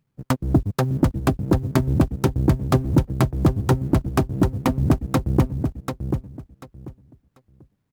Groove 8-Audio
Made in Ableton with various synths and effects. groove synth fat layer beat phat 124bpm